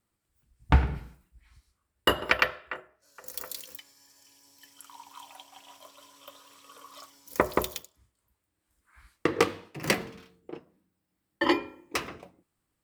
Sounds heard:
cutlery dishes, door open close, microwave, running water, wardrobe drawer open close